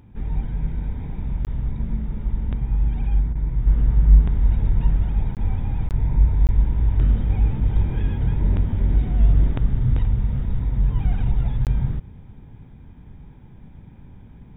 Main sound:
mosquito